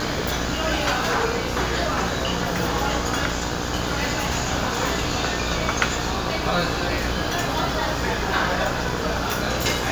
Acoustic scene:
crowded indoor